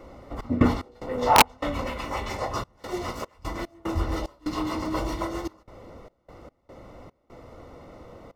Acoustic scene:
restroom